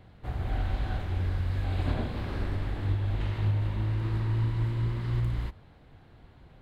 Marble Arch - Girl riding a horse
london, city, station, field-recording, underground, london-underground, metro, tube, binaural, train